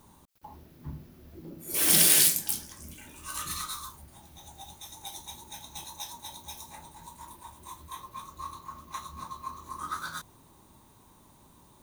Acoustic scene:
restroom